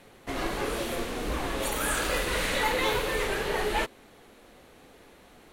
lehavre eishalle
Inside a Patinoire (Icehall) in LeHavre, France. People skating and having a good time.